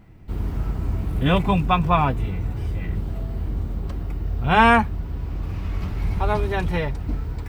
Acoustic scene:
car